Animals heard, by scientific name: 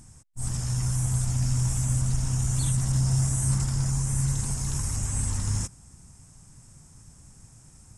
Amphipsalta zelandica